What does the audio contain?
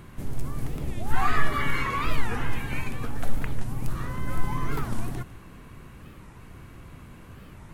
Softball Park day
Recorded 18 January, 2020 in Las Vegas, NV at baseball parks. Recorded with a Tascam DR-05X record; no adjustments have been made. The recorder was handheld as I walked along the various baseball fields. You'll hear my foot steps.
aircraft, cheering, crowds, music, softball